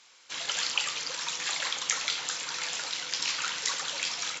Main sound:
pump